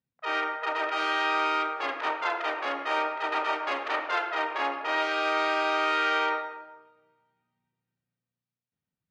Trumpet Fanfare
A fanfare for a royal entrance in medieval times.
Created using this sound:
medieval, trumpet, announce, arrival, brass, fanfare, royal